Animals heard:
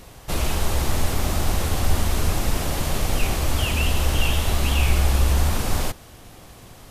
Scarlet Tanager